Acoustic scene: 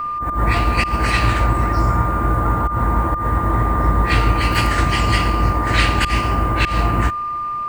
park